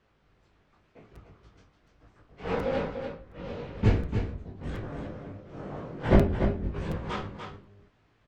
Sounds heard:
wardrobe drawer open close